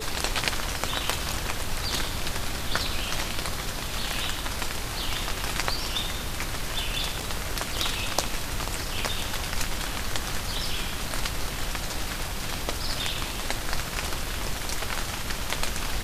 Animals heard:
Red-eyed Vireo